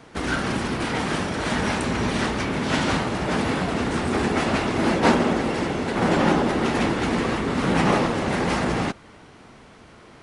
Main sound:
train